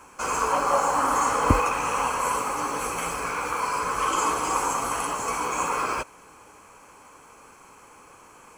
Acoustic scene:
subway station